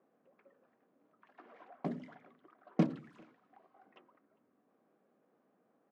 Paddle In Rowboat
recorded at Schuyler Lake near Minden, Ontario
recorded on a SONY PCM D50 in XY pattern